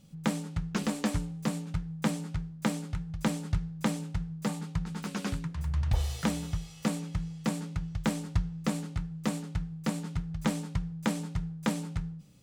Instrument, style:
drum kit, rock